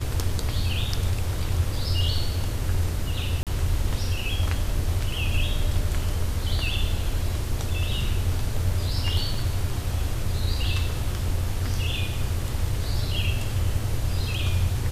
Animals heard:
Red-eyed Vireo